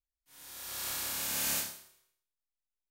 Electronic musquitos E5
This sample is part of the "K5005 multisample 18 Electronic mosquitoes"
sample pack. It is a multisample to import into your favorite sampler.
It is an experimental noisy sound of artificial mosquitoes. In the
sample pack there are 16 samples evenly spread across 5 octaves (C1
till C6). The note in the sample name (C, E or G#) does not indicate
the pitch of the sound. The sound was created with the K5005 ensemble
from the user library of Reaktor. After that normalizing and fades were applied within Cubase SX.
mosquitoes, multisample, noise, reaktor